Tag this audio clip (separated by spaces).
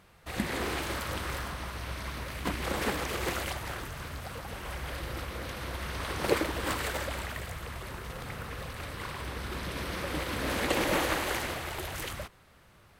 binaural waves ocean field-recording